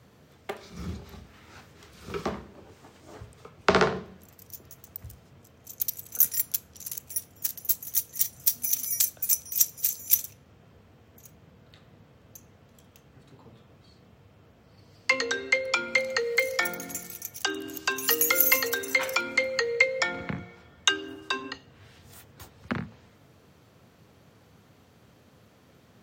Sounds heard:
keychain, phone ringing